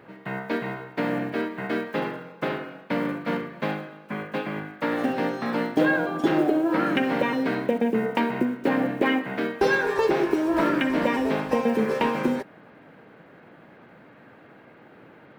Happy Tune
tv, advertising, commercial